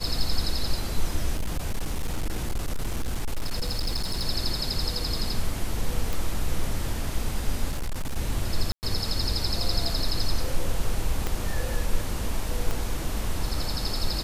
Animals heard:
Black-throated Green Warbler, Blue Jay, Dark-eyed Junco, Mourning Dove, Yellow-rumped Warbler